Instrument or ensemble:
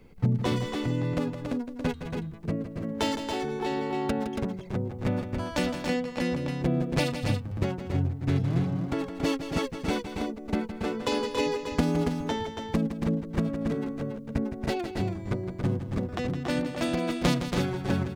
acoustic guitar